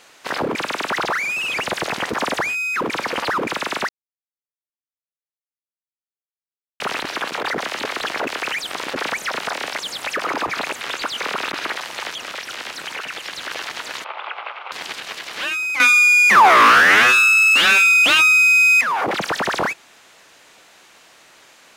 Sound is a Boss DD-20 delay feeding back on itself while the controls are manipulated.